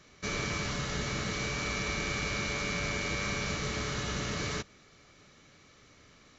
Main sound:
pump